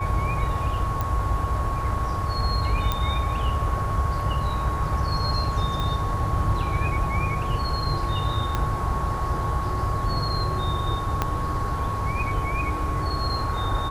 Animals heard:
Black-capped Chickadee, Gray Catbird, Tufted Titmouse